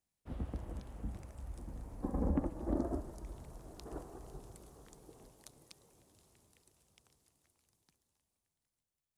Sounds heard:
thunder, rain, water, thunderstorm